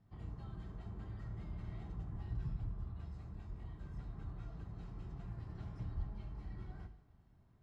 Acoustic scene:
car